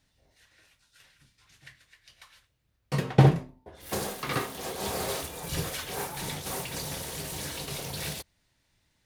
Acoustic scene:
kitchen